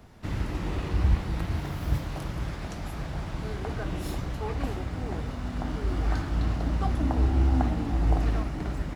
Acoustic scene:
residential area